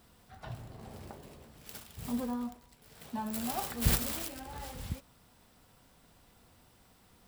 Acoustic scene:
elevator